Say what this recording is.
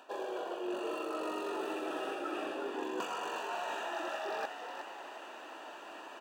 always falling
Always descending electronic glissando texture produced with Reaktor 5, Logic 8 and Spectron
electronic, fx, glissando, science-fiction, sound-art, texture, unreal